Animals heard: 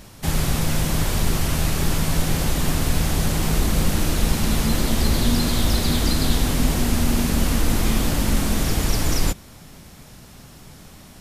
Blackburnian Warbler, Ovenbird